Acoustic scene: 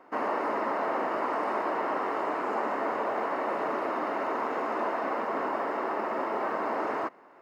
street